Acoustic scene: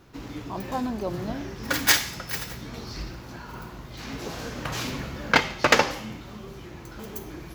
restaurant